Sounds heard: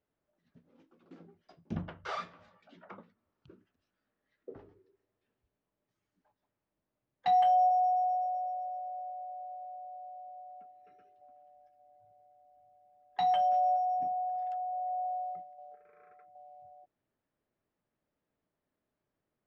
bell ringing, door open close, footsteps